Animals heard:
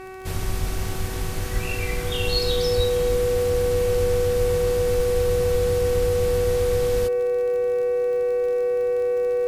Ovenbird, Swainson's Thrush